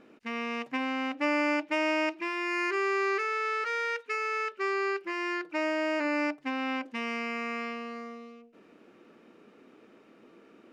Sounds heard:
wind instrument and woodwind instrument, musical instrument, music